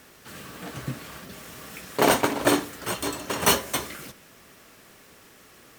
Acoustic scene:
kitchen